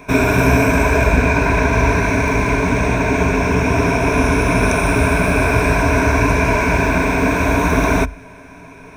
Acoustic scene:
street